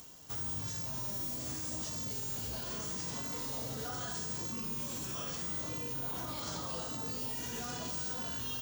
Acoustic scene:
cafe